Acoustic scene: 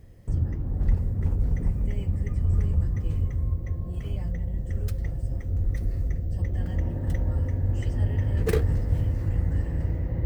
car